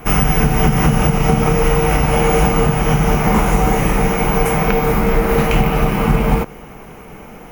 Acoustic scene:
elevator